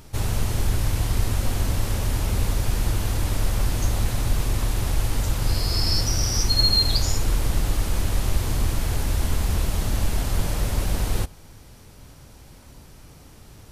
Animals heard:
Black-throated Green Warbler